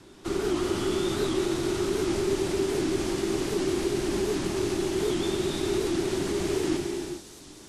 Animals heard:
Eastern Wood-Pewee, Pileated Woodpecker